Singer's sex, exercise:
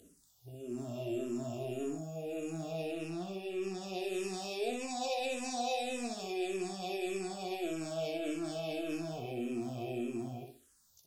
male, arpeggios